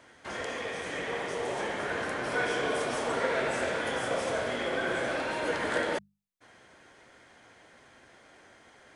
Shopping Mall noise 6
Noise recorded at Manufaktura- Shopping Mall in Łódź, Poland
It's not reminded by any law, but please, make me that satisfaction ;)
center, city, mall, noise, people, poland, shopping